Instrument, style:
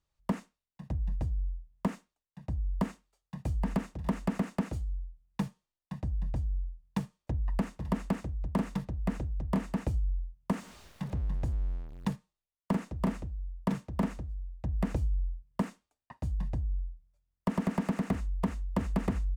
drum kit, hiphop